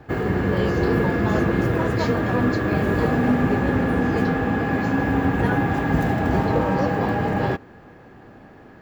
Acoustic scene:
subway